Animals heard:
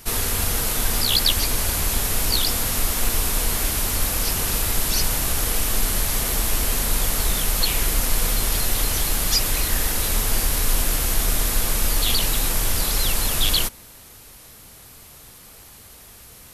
Eurasian Skylark, Hawaii Amakihi, House Finch, Red-billed Leiothrix